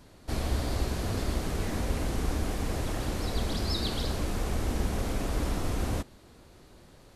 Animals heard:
Common Yellowthroat